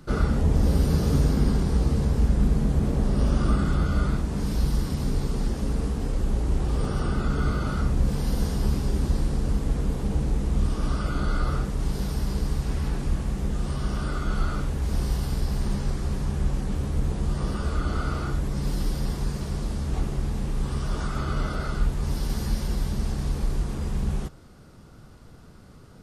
An Airplane that left Amsterdam Airport Schiphol a short while ago, passes me sleeping. I haven't heard it but my Olympus WS-100 registered it because I didn't switch it off when I fell asleep.